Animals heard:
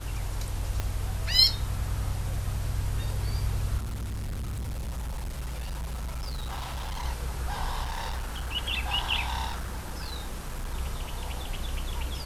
Common Bulbul, Gray-backed Camaroptera, Ring-necked Dove